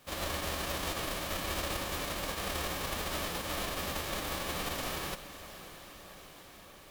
Budapest Metro line 2. from Blaha Lujza tér to Örs vezér tere (five stations). Ambiance sounds were recorded by MP3 player during the trip.
vehicle, field-recording, transport, horror, motor, thriller, subway, budapest, metro, underground, train